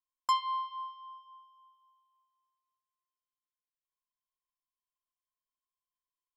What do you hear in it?
DX Harp-C5
The DX-Harp sound,made popular by Ray Lynch. Created with Dexed-VST and audacity
DX-Harp, DX-7-Harp, Harp, Dexed-Harp, FM-Harp, Electric-Harp